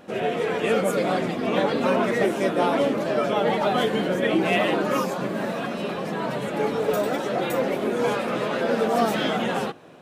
Outside bar packed with hundreds of people
Outside bar in Cannes packed with hundreds of people, advertising festival